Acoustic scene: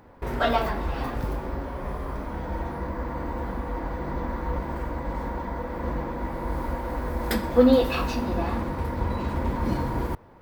elevator